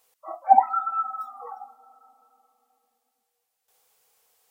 A coyote outside my house in Tucson, Arizona, with noise reduction and reverb applied. Recorded using my computer's internal microphone. There are a couple artifacts from the noise reduction in this one.
animals, arizona, coyote, desert, field-recording, howl, night